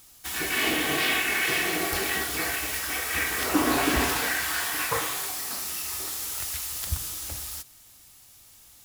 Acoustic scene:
restroom